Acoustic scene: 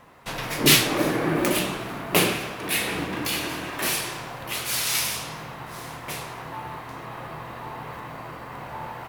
elevator